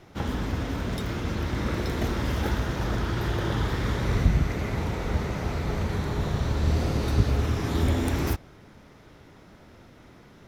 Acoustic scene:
residential area